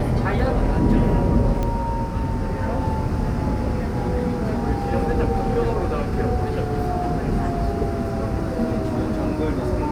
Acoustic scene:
subway